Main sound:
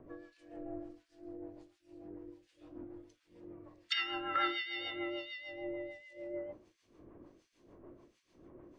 bell